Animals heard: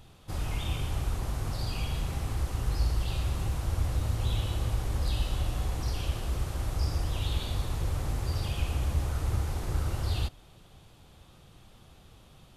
Red-eyed Vireo